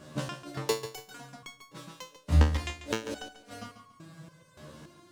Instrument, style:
drum kit, funk